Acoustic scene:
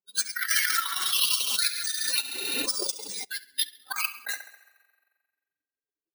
restroom